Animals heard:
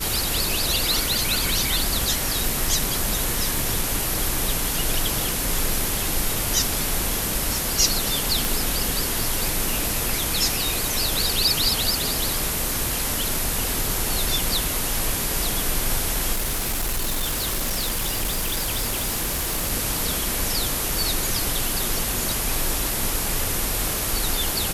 Hawaii Amakihi, Yellow-fronted Canary